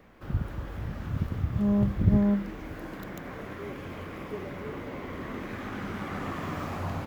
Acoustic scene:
residential area